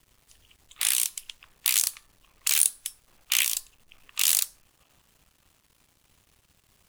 A socket wrench ratcheted at a slow speed. 2 more variations of this sound can be found in the same pack "Tools". Those are at an average and faster speed.